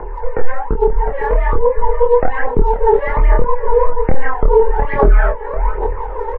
Sound of a champion